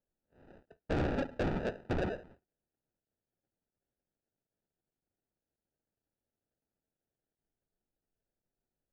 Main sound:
cough